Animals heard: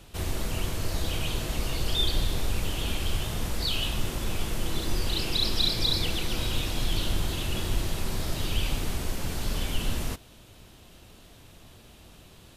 Blue-headed Vireo, Mourning Warbler, Red-eyed Vireo